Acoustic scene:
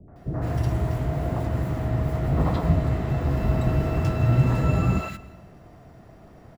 subway